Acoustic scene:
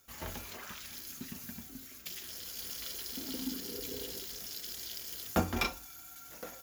kitchen